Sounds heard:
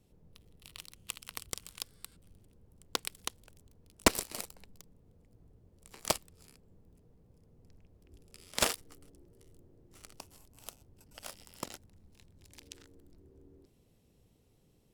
crack